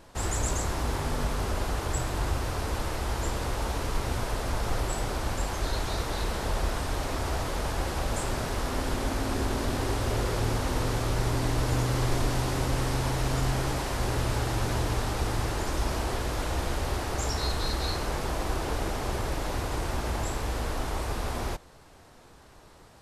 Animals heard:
Black-capped Chickadee